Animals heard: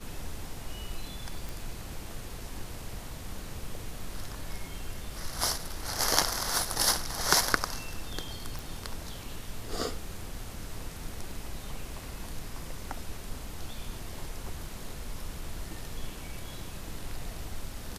Hermit Thrush, Red-eyed Vireo